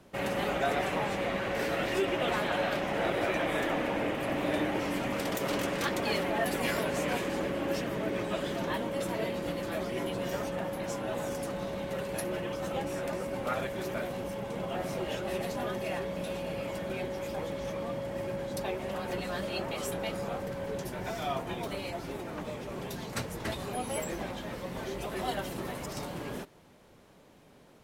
Inside the Madrid subway (Metro).
Very crowded, a couple of stations travelled.
You can hear the recorded announcement over the PA naming the Stations.
Next Stop: Mar De Cristal. Next Stop: Campo De Las Naciones.
(Próxima estación...)
announcement, crowded, madrid, people, spanish, subway, transportation